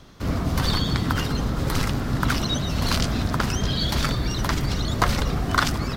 Coniston30Jan2016
Walking through the Suburb of Coniston in the City of Wollongong, Australia, early one morning...
nature, field-recording